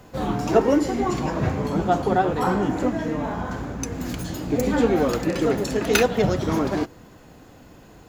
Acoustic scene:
restaurant